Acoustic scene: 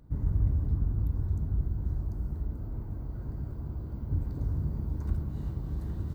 car